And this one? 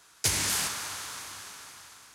High hit put through rverb
electronic, fx